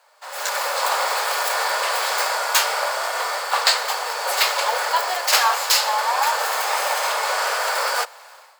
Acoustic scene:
cafe